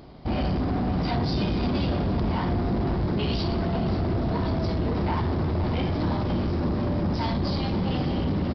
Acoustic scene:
subway